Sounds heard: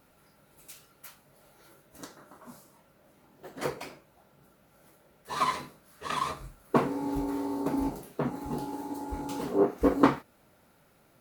coffee machine, footsteps